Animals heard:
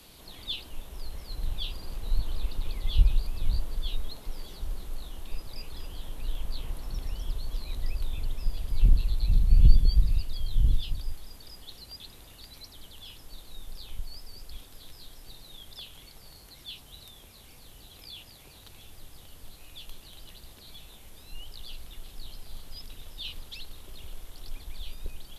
Eurasian Skylark, Hawaii Amakihi, Red-billed Leiothrix